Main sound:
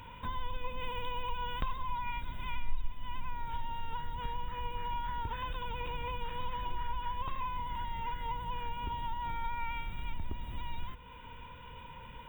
mosquito